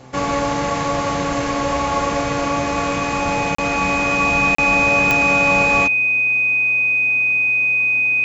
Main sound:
fan